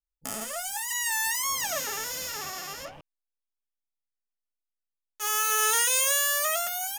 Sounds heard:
squeak, door, domestic sounds and home sounds